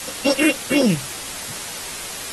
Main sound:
throat clearing